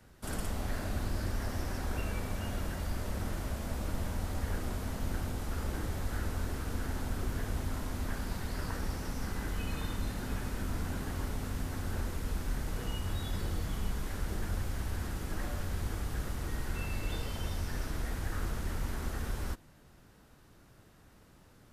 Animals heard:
Black-throated Green Warbler, Hermit Thrush, Northern Parula, Red Squirrel